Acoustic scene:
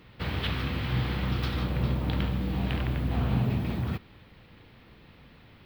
elevator